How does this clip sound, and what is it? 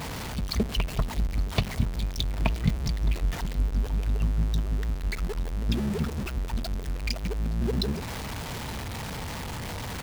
Wet BigAbstractBubbles
This is part of the Wet Sticky Bubbly sound pack. The sounds all have a noticeable wet component, from clear and bubbly to dark and sticky. Listen, download and slice it to isolate the proper sound snippet for your project.